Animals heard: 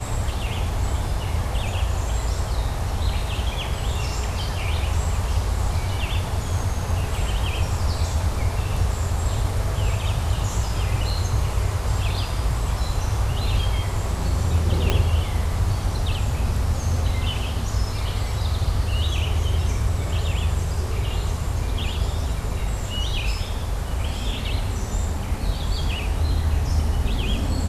Gray Catbird, Red-eyed Vireo